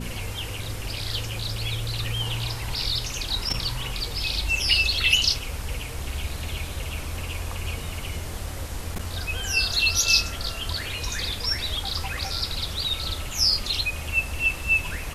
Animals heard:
Brimstone Canary, Slate-colored Boubou, Sulphur-breasted Bushshrike